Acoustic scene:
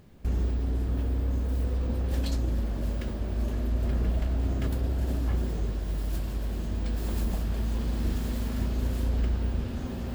bus